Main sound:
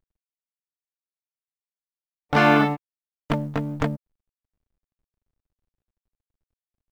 guitar